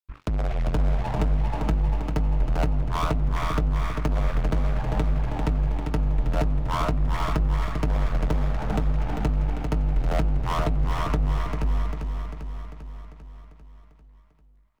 Was messing around in Logic today and came up with this little 16-bar loop. Bassline is made with NI Razor synth (excellent piece of software!).
I can elaborate on this beat, give you any samples or variations if you want. Just send me a PM and I'll do my best!